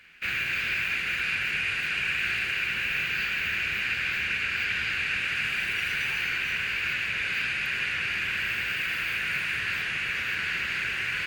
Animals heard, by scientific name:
Psaltoda moerens